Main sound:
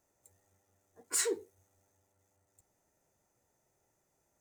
sneeze